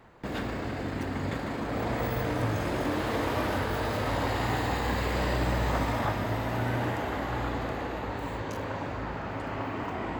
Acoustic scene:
street